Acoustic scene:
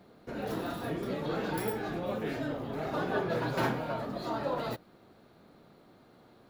restaurant